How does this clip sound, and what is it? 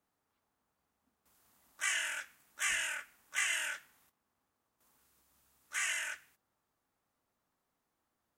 crow rington 16b
rington, crowing, crow